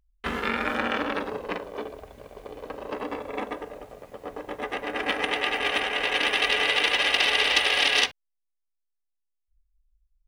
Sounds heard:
coin (dropping), domestic sounds and home sounds